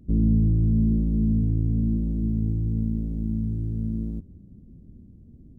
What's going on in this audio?
low rumble
sounds kinda like War of the worlds machine horns
rumble, low, chord, bass